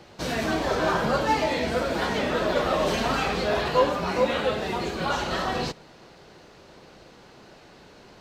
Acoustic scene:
crowded indoor